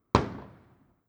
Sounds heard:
fireworks, explosion